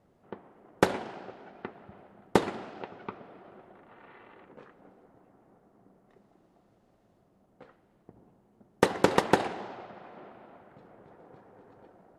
Yet More Fireworks
Recorded from the window of my attic flat in Walkley Bank, Sheffield. This is the moment of New Year's Day 2021. You can hear a small amount of children in the background and one child suddenly shouting "Happy New Year" and scaring the bejesus out of me at about 3 minutes. I change position at 1 minute 30 (pretty much climbing entirely out of the window) and you get a much more impressive surround sound feel after that. There's also a huge explosion right at the end that is definitely worth waiting for.
Fireworks, Explosions, New-Year, Bonfire-Night, July-4th